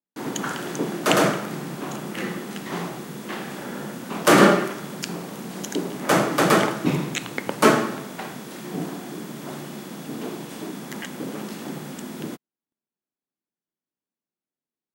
Wooden creak
Suspense, Orchestral, Thriller
Suspense, Thriller